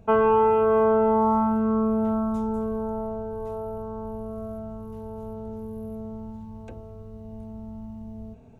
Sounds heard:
piano, keyboard (musical), musical instrument, music